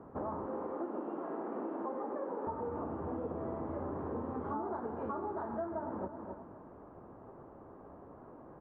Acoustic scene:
crowded indoor